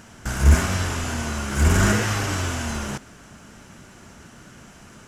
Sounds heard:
accelerating and revving and vroom, car, motor vehicle (road), vehicle, engine